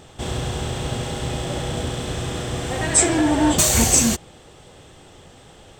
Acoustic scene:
subway